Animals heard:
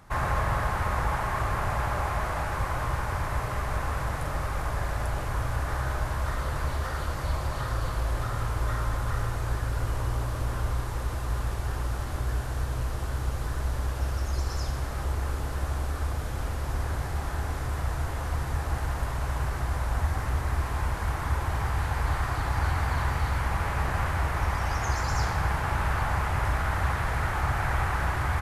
American Crow, Chestnut-sided Warbler